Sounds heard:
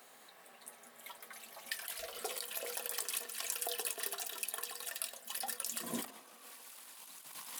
toilet flush, domestic sounds and home sounds